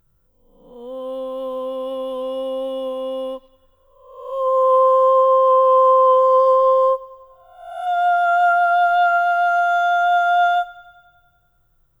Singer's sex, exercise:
female, long tones